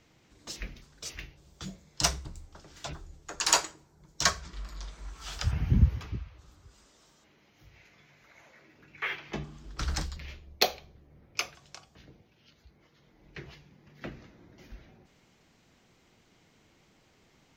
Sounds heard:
door open close, footsteps, light switch